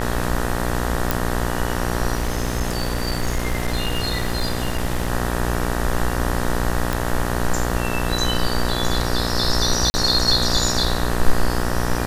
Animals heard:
Black-throated Green Warbler, Hermit Thrush, Ovenbird